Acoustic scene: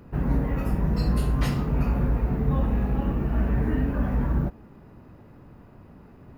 restaurant